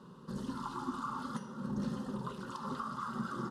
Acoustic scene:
kitchen